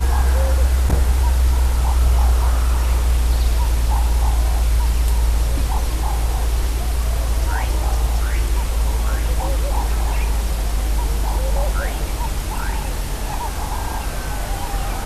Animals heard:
Ring-necked Dove